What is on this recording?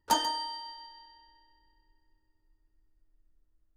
Toy records#04-D#3-03
Complete Toy Piano samples. File name gives info: Toy records#02(<-number for filing)-C3(<-place on notes)-01(<-velocity 1-3...sometimes 4).
instrument, keyboard, piano, sample, samples, toy, toypiano